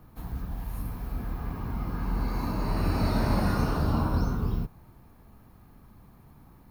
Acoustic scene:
residential area